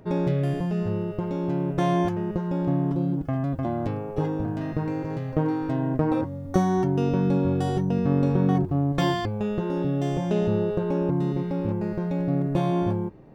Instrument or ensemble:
acoustic guitar